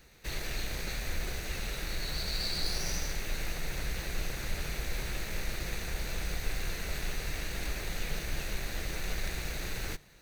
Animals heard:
American Robin, Black-throated Blue Warbler, Ovenbird